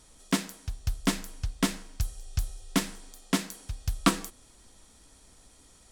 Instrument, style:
drum kit, funk